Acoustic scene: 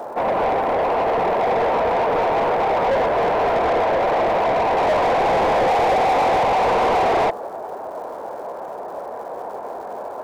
street